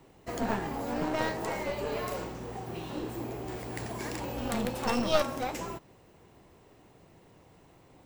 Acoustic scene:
cafe